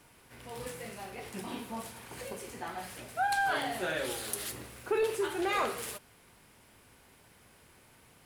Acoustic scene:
crowded indoor